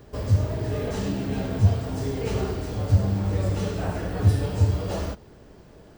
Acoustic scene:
cafe